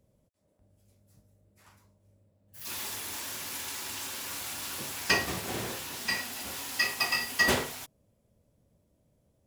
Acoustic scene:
kitchen